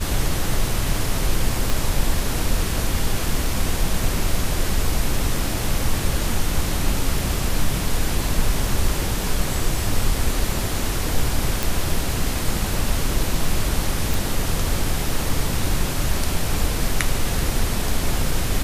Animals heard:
Golden-crowned Kinglet